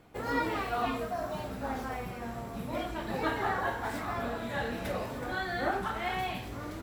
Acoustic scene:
cafe